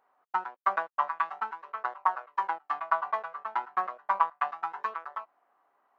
TR LOOP 0416
loop psy psy-trance psytrance trance goatrance goa-trance goa
goa, goa-trance, psy, trance, psytrance, goatrance, psy-trance, loop